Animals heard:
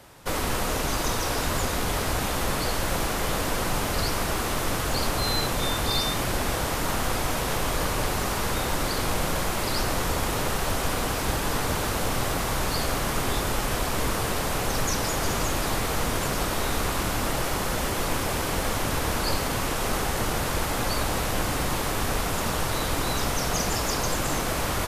Dusky Flycatcher, Mountain Chickadee, Wilson's Warbler